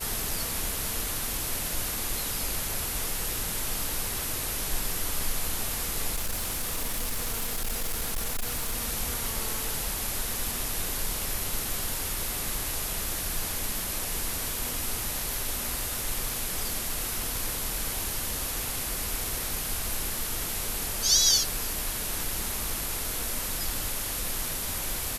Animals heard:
Hawaii Amakihi, Warbling White-eye